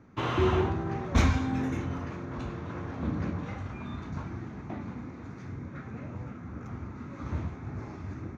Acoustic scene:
cafe